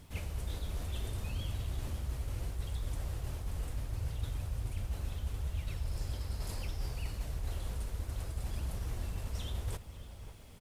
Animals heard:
Black-headed Grosbeak, Orange-crowned Warbler, Western Tanager